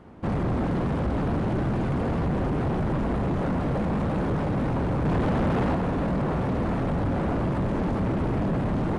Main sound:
rain